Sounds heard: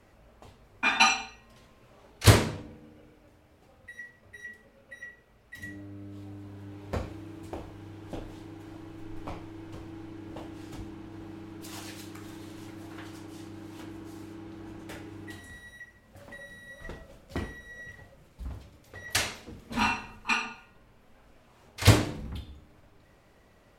cutlery dishes, footsteps, microwave